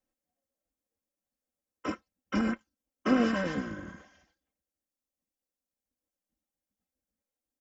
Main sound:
throat clearing